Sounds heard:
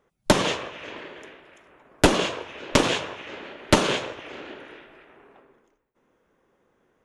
gunshot and gunfire, explosion